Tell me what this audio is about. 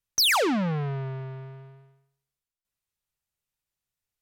EH CRASH DRUM60
electro harmonix crash drum